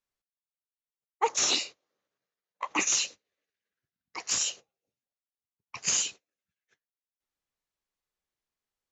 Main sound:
sneeze